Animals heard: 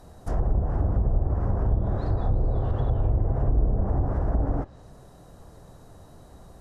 Veery